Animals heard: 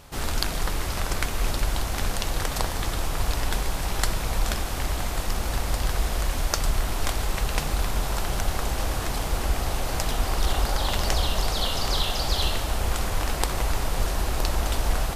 Ovenbird